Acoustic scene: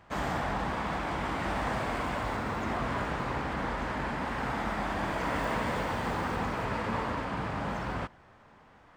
street